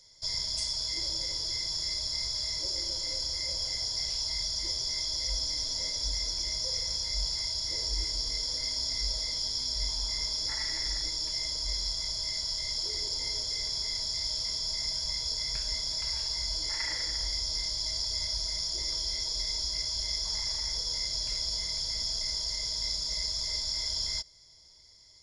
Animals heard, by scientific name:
Boana albopunctata